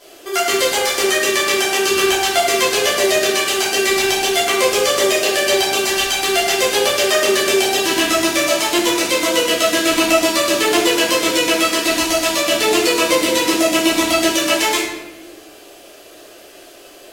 80s Movie Arp 001 (C - 120)
80s Suspense Horror Movie Arp. Key: C - BPM: 120